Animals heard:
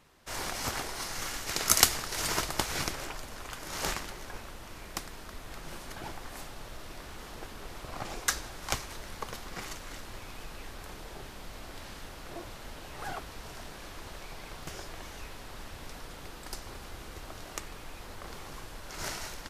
Red-eyed Vireo